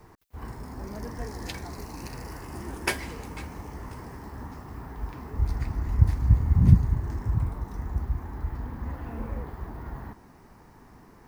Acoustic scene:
park